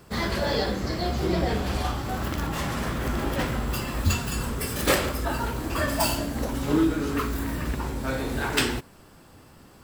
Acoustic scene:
cafe